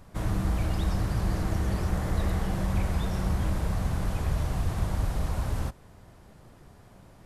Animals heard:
Gray Catbird